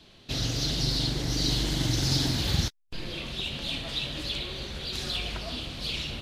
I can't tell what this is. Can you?
Sunset in the backstreets of Athens Recorded with Tascam, and edited with Beautiful Audio Editor. The second part I have slowed down a bit....Still sounds OK